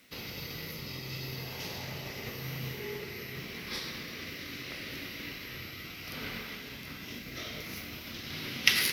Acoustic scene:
elevator